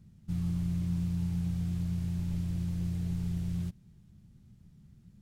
bowed cymbal swells
Sabian 22" ride
clips are cut from track with no fade-in/out.